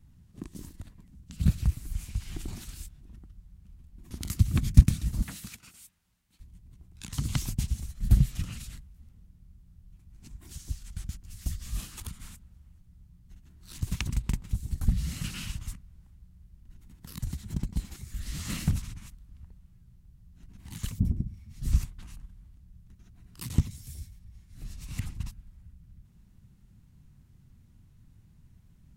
A recording of page turns and riffles. Recorded right up near the grille of the mic so perhaps not the most natural sounding recording out there. 80hz high-pass filter was applied with a 12db an octave slope. Normalized to -3db.
Signal Chain: CAD E100S and a Focusrite Scarlett 2i2.